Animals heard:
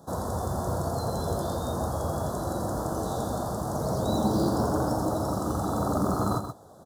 Common Grackle, Eastern Phoebe, Red-winged Blackbird